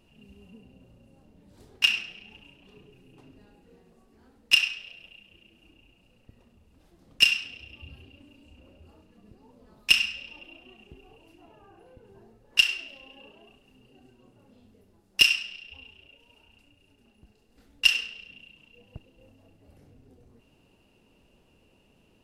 Echo in a Buddhist temple
Yakushi-dō Hall is in a Buddhist temple located in Nikko (Japan) where there is a big painting of a dragon on the ceiling. A monk strikes two wood blocks to demonstrate the peculiar echoe in the hall. It is said that sounds like the cry of a dragon.
Echo, Japan, Nikko, Temple, Wood